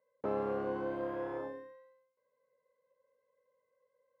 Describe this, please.
OB-8 synthesizer chord with pitch bend.